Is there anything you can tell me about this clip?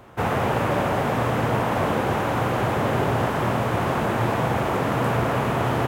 Urban owl hoot
Owl in the backyard in a residential area near a major street. Recorded with a Audio-Technica BP4025 X/Y Stereo mic, SD 302 mixer, and Zoom H5.
ambient, bird, city, field-recording, hoot, night, nighttime, owl, urban